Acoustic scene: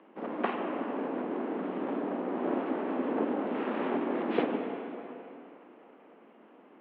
car